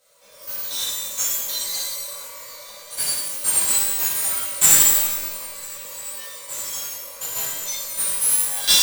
cinestory9shipbridge2
ambience, ambient, atmosphere, background, bridge, dark, deep, drive, drone, effect, electronic, emergency, energy, engine, future, futuristic, fx, hover, impulsion, machine, noise, pad, Room, rumble, sci-fi, sound-design, soundscape, space, spaceship, starship